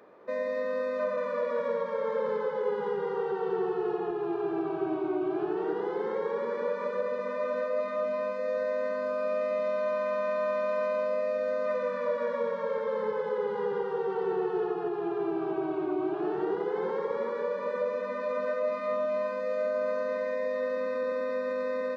Siren Is Low
This is A Siren